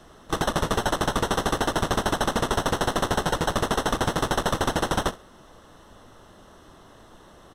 Text Scroll 3# 0 200
A harsh drum sound in the noise channel of Famitracker repeated continually to show text scrolling
retro, harsh, text, robotic, dialog, scroll, 8-bit, dialogue